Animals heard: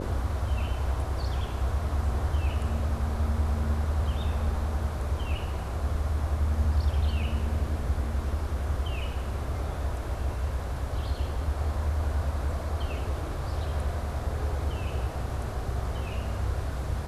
Baltimore Oriole, Red-eyed Vireo